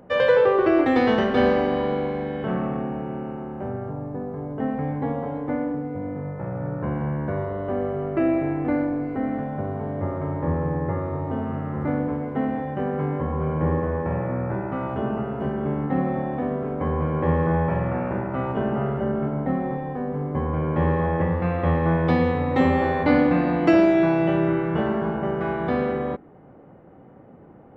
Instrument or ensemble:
solo piano